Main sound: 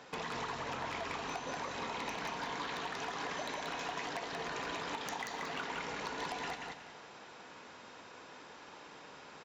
pump